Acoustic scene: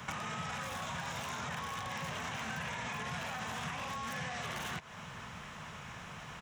cafe